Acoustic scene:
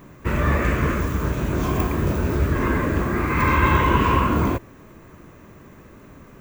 residential area